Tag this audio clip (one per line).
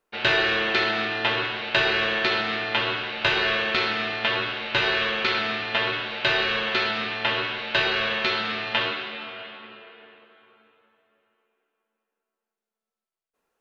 ambience
deep
drone
space
soundscape
impact
atmosphere
alien
sounds
future
ambient